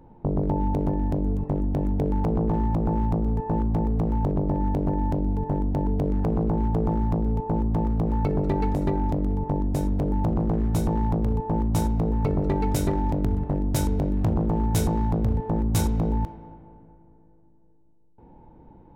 Created in LMMS. Sine loop that is catchy. Use at your disposal.
loop, reverb, sine